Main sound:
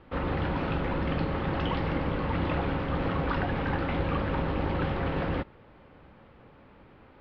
pump